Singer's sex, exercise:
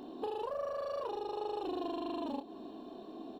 female, arpeggios